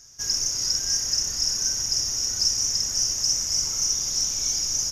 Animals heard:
Dusky-capped Greenlet, Fasciated Antshrike, Plain-winged Antshrike, unidentified bird